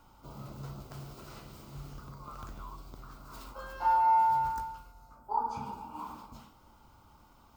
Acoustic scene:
elevator